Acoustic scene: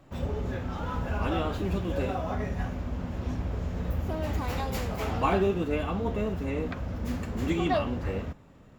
restaurant